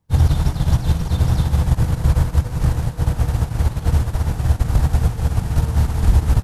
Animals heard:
Ovenbird